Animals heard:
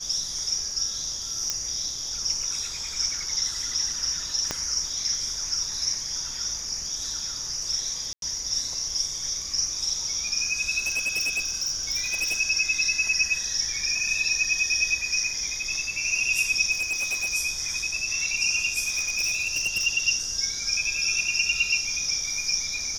Black-faced Antthrush, Cinnamon-rumped Foliage-gleaner, Collared Trogon, Gray Antbird, Straight-billed Woodcreeper, Thrush-like Wren, unidentified bird